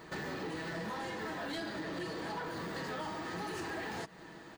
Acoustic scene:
cafe